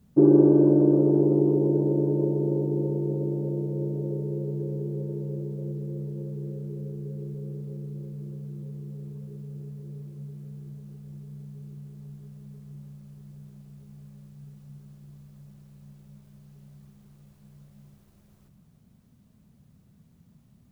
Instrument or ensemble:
gong